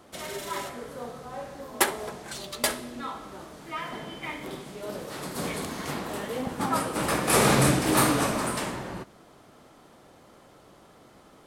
Busy subway station in Paris, recorded with Zoom H2n